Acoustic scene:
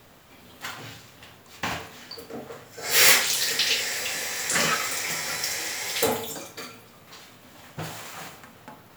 restroom